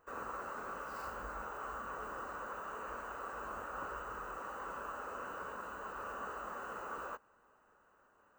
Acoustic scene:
elevator